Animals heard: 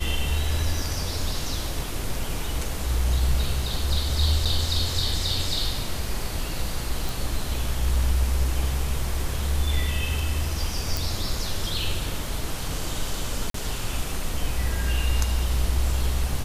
Chestnut-sided Warbler, Ovenbird, Pine Warbler, Red Squirrel, Red-eyed Vireo, Wood Thrush